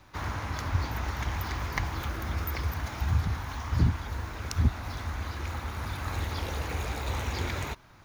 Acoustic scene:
park